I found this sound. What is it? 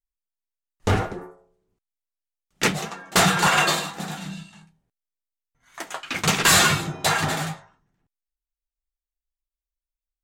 metal pan crashes
A metal pan being knocked into and crashing on a wood floor (my stand-in for a metal bucket). A few of the crashes have a few footsteps before the pan is kicked.
Recorded with a Blue Yeti mic in Audacity.